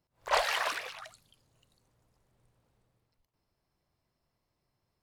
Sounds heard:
water, splash and splatter, liquid